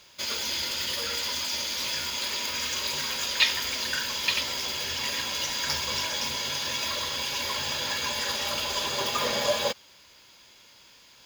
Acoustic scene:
restroom